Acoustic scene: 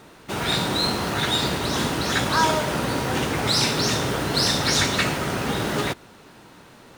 park